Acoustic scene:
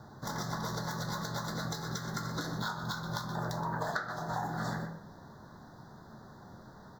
restroom